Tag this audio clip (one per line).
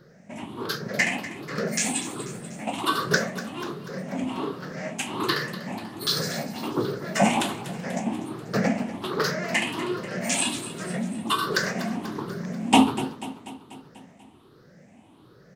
grating
windmill
works
squeaking
industry
chains
crunchy
spinning
crunching
rattling
factory
creak
iron
industrial
creaky
crunch
metal
machine
machinery
creaking
manufacturing
squeak
rattle
wood
crush
squeaky
mill